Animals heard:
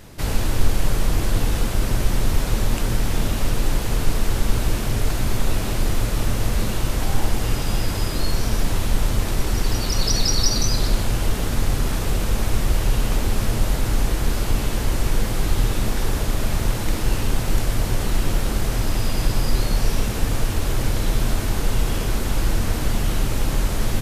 Black-throated Green Warbler, Yellow-rumped Warbler